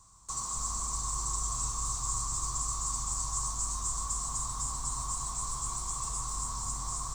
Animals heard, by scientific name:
Magicicada tredecula